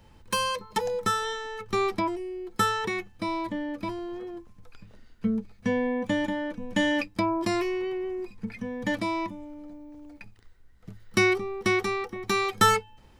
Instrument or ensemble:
acoustic guitar